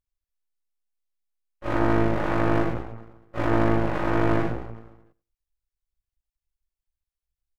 i dont know what i did for this sound but it sounds like a shiphorn and it is made from a bottle sound.....